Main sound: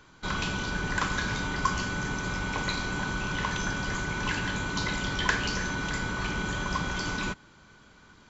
pump